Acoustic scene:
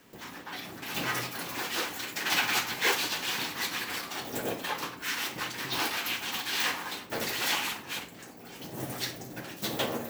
kitchen